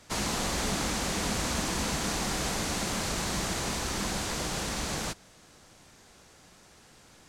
Extended recording of a windy day.
nature, wind, ambient, weather, environmental